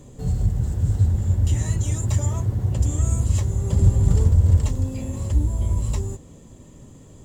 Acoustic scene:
car